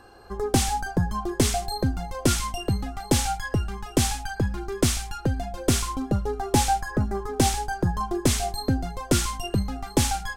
trance pulse 2 140bpm
using my last test to make a little song, should be able to loop
metal, music, techno